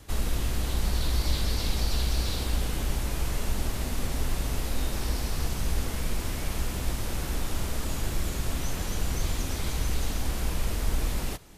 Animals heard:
Black-and-white Warbler, Black-capped Chickadee, Black-throated Blue Warbler, Ovenbird, Tufted Titmouse